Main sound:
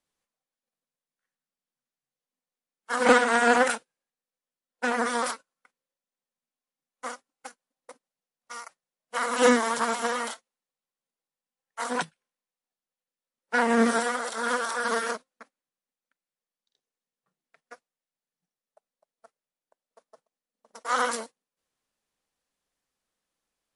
insect buzz